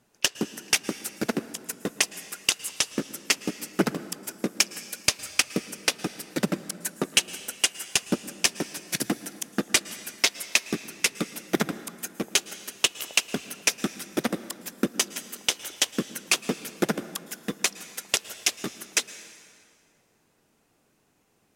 Fastbeat style, or whatever you want to call it. A beatboxing beat - all done with my vocals, no processing.
vocals, Percussion, shotgun, beatboxing, beat, beats, percussive-hit, drums, detroit, drum, hip-hop, fast, male, stereo